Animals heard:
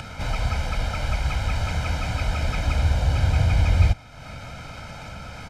Pileated Woodpecker